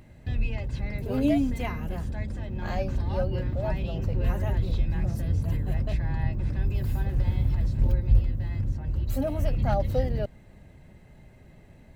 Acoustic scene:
car